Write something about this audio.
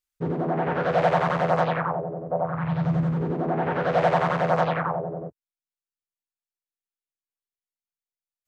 imaginary scape inside a spacecraft
space-ships, alien, sf, outerspace